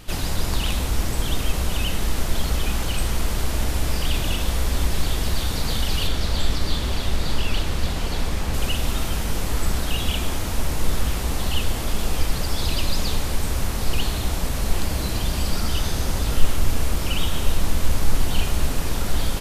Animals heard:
Black-throated Blue Warbler, Chestnut-sided Warbler, Ovenbird, Red-eyed Vireo